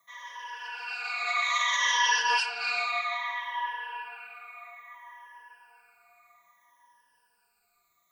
The One Who Knocks Swell
Ominous Snyth swell from my breaking bad inspired track.
[Key: ]
Smoth, Synth-Swell, Film, Synth, Dark, FX, Swell, Public, Evil, Cinematic, Drone, Synth-FX, Synthesizer, Woosh, Sweep, Atmosphere, Breaking-Bad